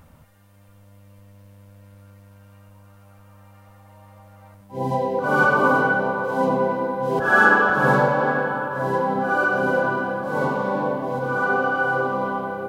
Too Many Dreams for One Nigth
ambient, Blofeld, soundscape, drone, pad, experimental, wave, waves, evolving, space, eerie